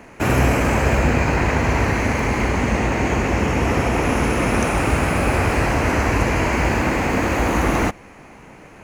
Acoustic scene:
street